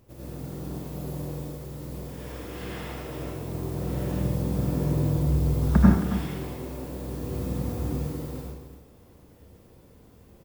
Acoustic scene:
elevator